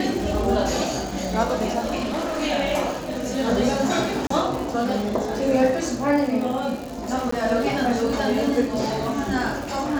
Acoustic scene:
crowded indoor